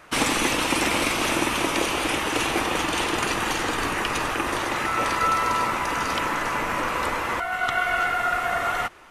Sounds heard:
train, rail transport, vehicle